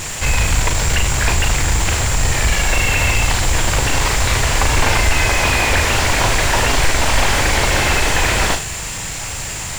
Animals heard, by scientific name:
Leptodactylus podicipinus, Physalaemus albonotatus